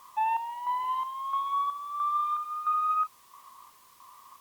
A 30-second ticking timer with an alarm at the end. Good for game shows or trivia games.
tick, countdown, ticking, alarm, count, clock